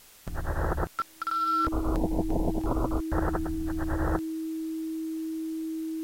static and backwards samples beeps
clicks, lowfi, humming, machine, computer, modem, glitches, sample